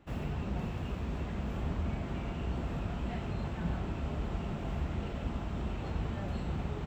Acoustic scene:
subway